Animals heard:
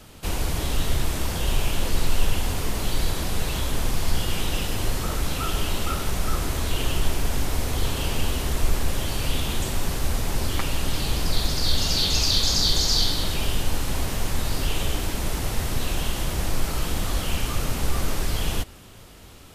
American Crow, Ovenbird, Red-eyed Vireo